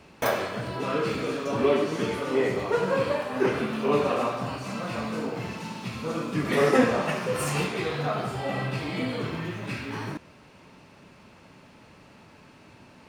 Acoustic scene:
crowded indoor